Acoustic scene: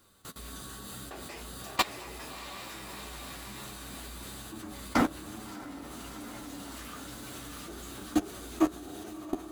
kitchen